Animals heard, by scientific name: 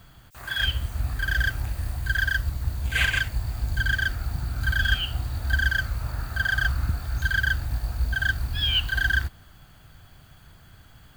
Oecanthus fultoni